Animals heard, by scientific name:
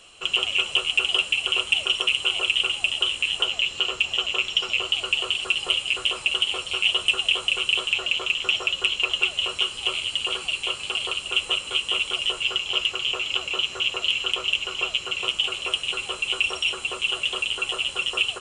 Boana faber, Physalaemus cuvieri, Sphaenorhynchus surdus